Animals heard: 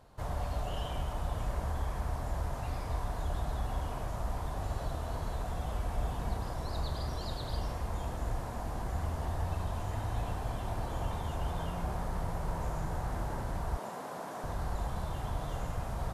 Common Yellowthroat, Veery